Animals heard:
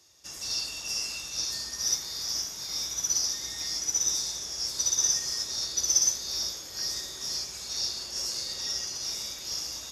Hauxwell's Thrush, Little Tinamou